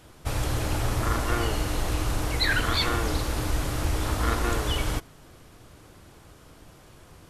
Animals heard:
Gray Catbird